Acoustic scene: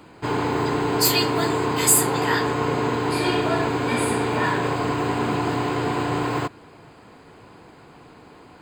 subway